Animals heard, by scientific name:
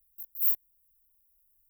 Antaxius kraussii